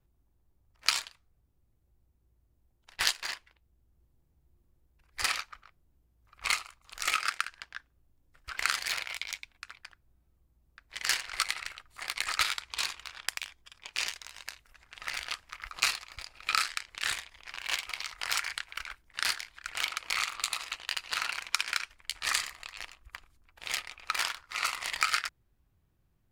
I shook/rattled an over the counter bottle of pain relievers. The bottle is plastic with a plastic lid, and the bottle was fairly full.